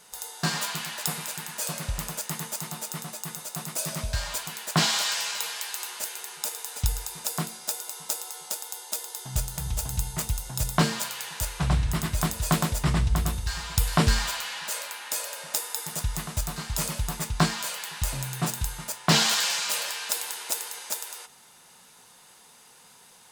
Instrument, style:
drum kit, jazz